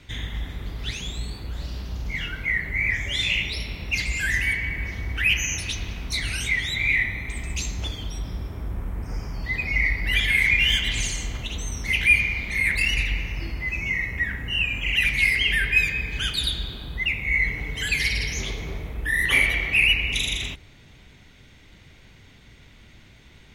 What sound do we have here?
A blackbird singing in the eveningtime in town.
MKH60 microphones into Oade FR2-le.